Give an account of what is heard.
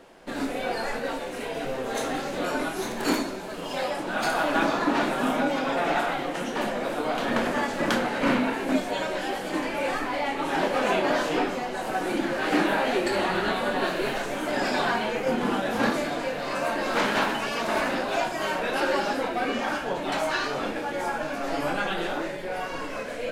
cafe ambience barcelona
This recording is done with the roalnd R-26 on a trip to barcelona chirstmas 2013.